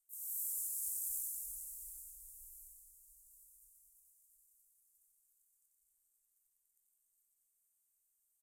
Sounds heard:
hiss